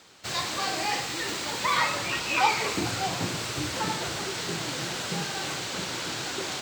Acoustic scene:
park